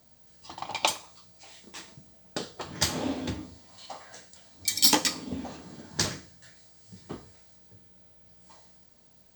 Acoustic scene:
kitchen